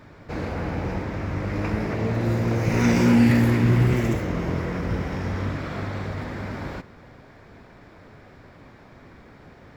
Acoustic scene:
street